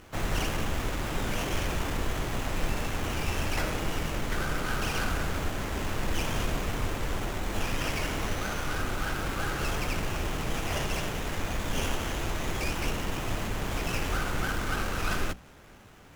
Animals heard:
American Crow, Black-and-white Warbler, Black-capped Chickadee, Black-throated Blue Warbler, Eastern Wood pewee, Red-eyed Vireo